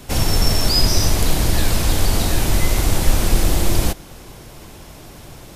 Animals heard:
Black-throated Green Warbler, Blue Jay, Ovenbird